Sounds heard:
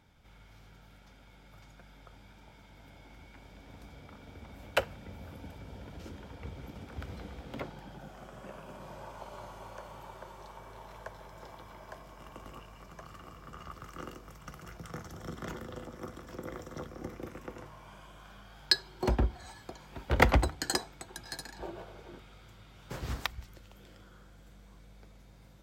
cutlery dishes, running water